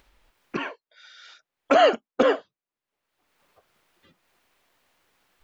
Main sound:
cough